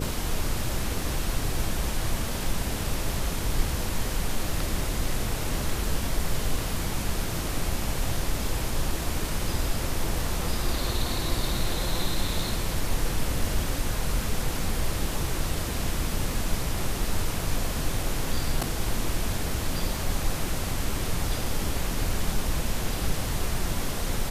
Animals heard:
Hairy Woodpecker